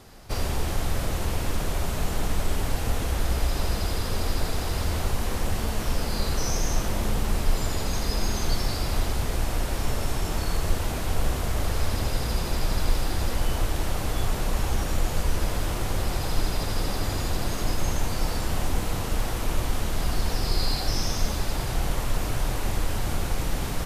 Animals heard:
Black-throated Blue Warbler, Black-throated Green Warbler, Brown Creeper, Dark-eyed Junco